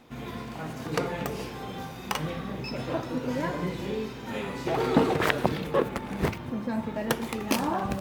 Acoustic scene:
cafe